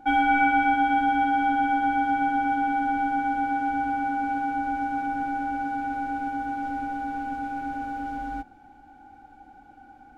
The resonance of a soundbowl
Home, Resonance